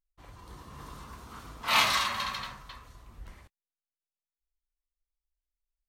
sliding gate
A motorized gate opening on manual and scratching the gear.
OWI, steel, gate